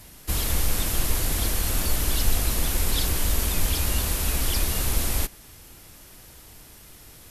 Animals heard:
Chinese Hwamei, House Finch